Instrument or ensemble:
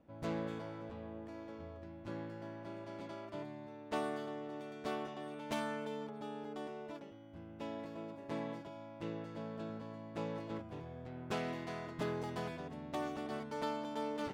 acoustic guitar